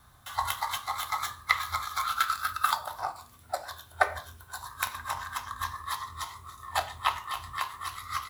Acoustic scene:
restroom